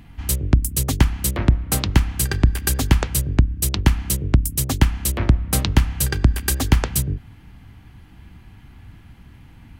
If you would like more techno loops, I can produce more
minimal-house, 126-bpm, dance, drum-loop